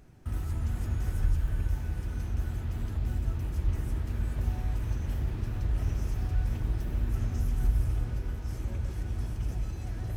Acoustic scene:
car